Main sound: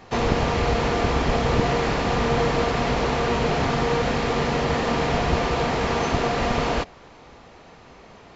fan